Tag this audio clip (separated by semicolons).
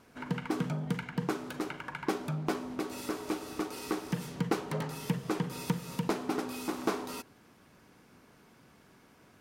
production; beats; drums; Washington; dc; gogo; drummer; beat; bucket; drum